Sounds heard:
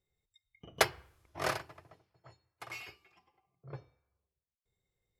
chink and clink, glass